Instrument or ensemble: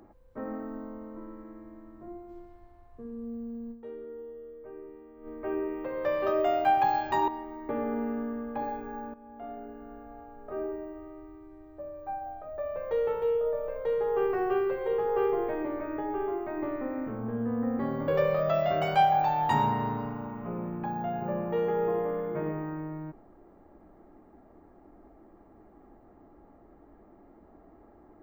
solo piano